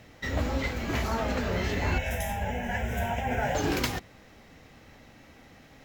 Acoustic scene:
crowded indoor